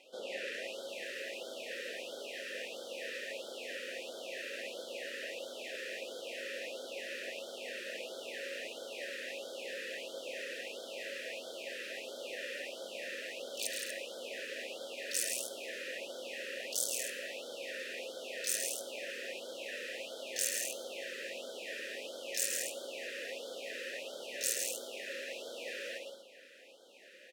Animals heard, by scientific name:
Chorthippus brunneus